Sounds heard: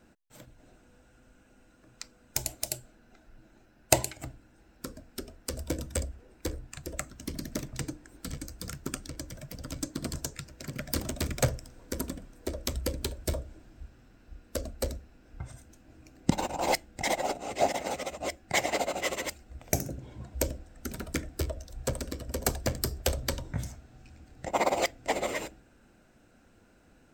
keyboard typing